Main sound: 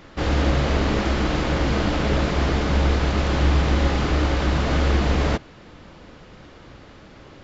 fan